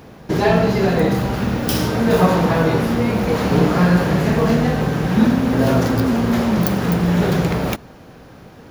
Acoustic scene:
restaurant